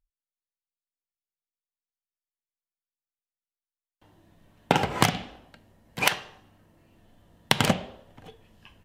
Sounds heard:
telephone, alarm